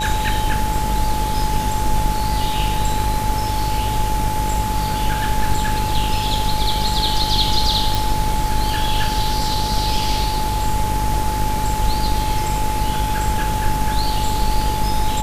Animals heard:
American Robin, Eastern Phoebe, Eastern Wood pewee, Ovenbird, Red-eyed Vireo